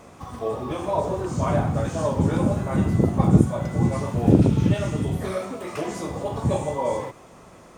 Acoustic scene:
crowded indoor